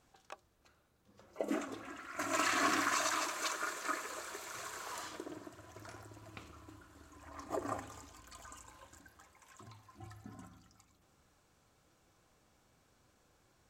At a bathroom.